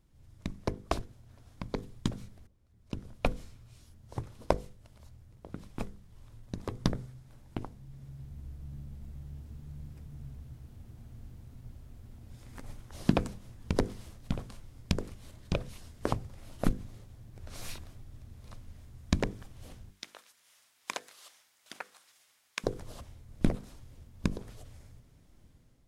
sfx turnschuhe auf parkett 02
Walking on wooden floor with sport shoes
running, steps, walking